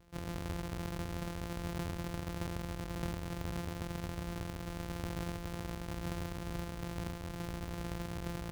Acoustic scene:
bus